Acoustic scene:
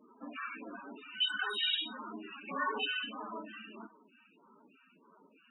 cafe